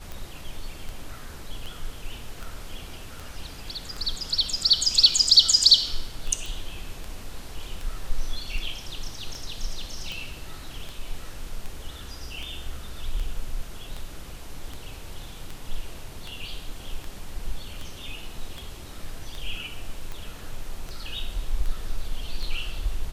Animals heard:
American Crow, Ovenbird, Red-eyed Vireo